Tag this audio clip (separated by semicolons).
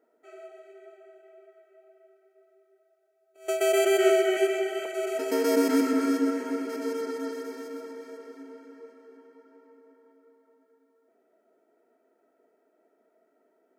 reverb; soundeffect